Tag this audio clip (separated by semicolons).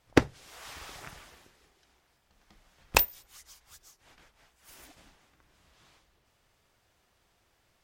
jacket; jakni; pat; po; tapkanje